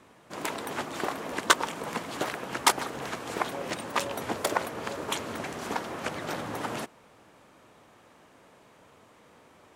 FX - pasos